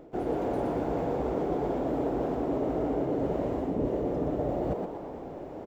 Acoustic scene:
subway